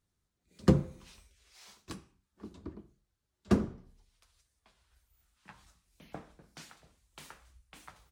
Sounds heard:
footsteps, wardrobe drawer open close